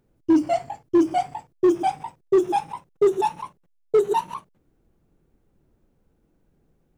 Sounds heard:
laughter, human voice